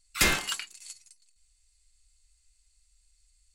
A metal trap being triggered sound to be used in fantasy games. Useful for all kinds of physical traps surprising victims.
epic, fantasy, game, gamedev, gamedeveloping, gaming, indiedev, indiegamedev, metal, sfx, trap, video-game, videogames